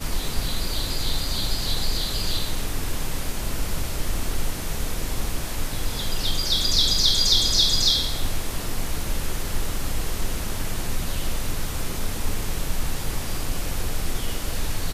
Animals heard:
Blue-headed Vireo, Ovenbird